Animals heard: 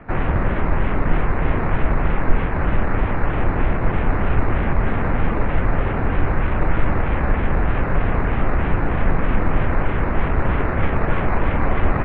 Blackburnian Warbler, Golden-crowned Kinglet, Ovenbird